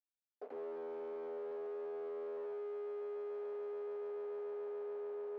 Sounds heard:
wind instrument and woodwind instrument, musical instrument, music